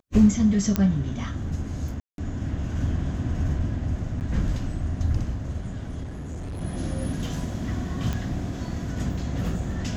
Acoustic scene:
bus